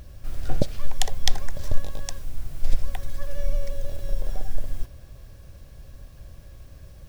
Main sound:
mosquito